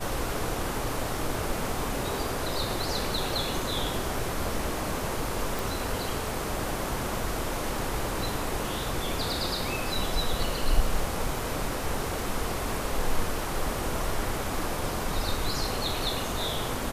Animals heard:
Fox Sparrow